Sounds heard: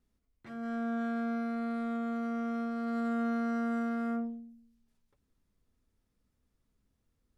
bowed string instrument, musical instrument, music